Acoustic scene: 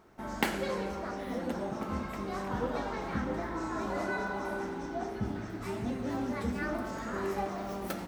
cafe